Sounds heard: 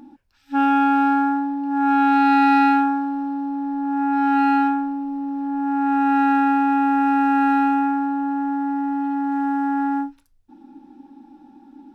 wind instrument and woodwind instrument, musical instrument, music